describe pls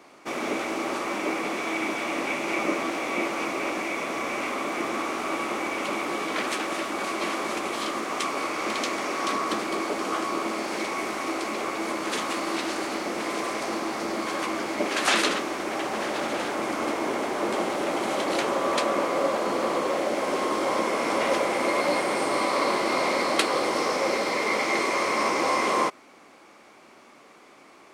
amb train in windy day
inside ambient sound in a train on a windy day.
recorded on tascam dr-08.